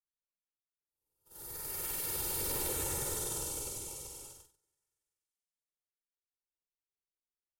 angry snake hiss pass long 2<CsG>
granular passby. Created using Alchemy synth